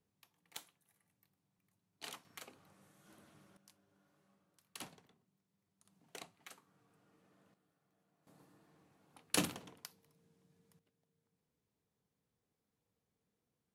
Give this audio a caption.
uPVC Door Opening And Closing
The sound of a upvc front door opening and closing. More of a slam as I let go of the door to shut it.
shut, slam, open, slamming, front, closing, upvc, doors, close, door, plastic, opening